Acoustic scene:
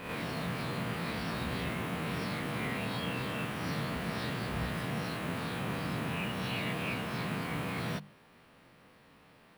park